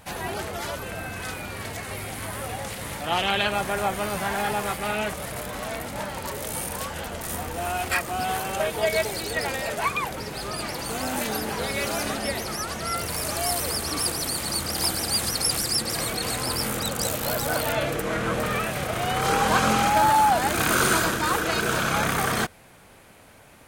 Soundwalk at sunday around India Gate and surrounding fields.